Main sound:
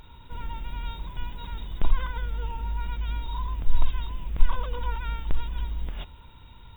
mosquito